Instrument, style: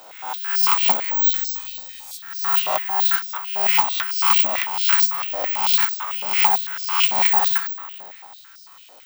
drum kit, soul